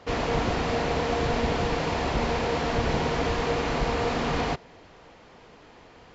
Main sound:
fan